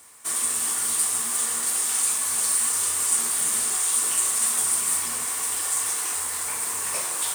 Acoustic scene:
restroom